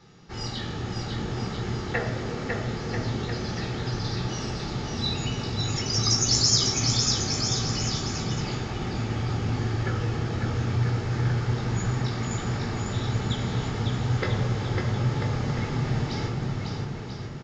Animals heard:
Chestnut-sided Warbler, Common Yellowthroat, Gray Catbird, Song Sparrow